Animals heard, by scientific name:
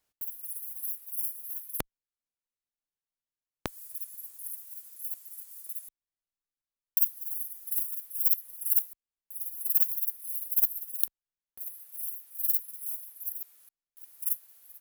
Pholidoptera griseoaptera